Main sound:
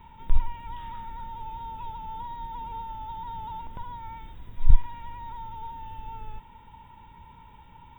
mosquito